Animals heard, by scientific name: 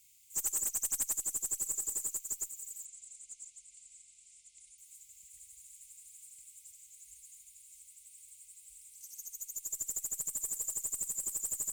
Pholidoptera littoralis